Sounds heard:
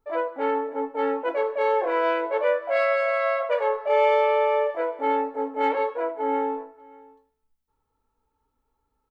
brass instrument, musical instrument, music